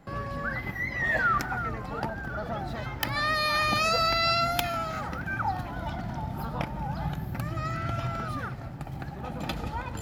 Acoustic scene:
park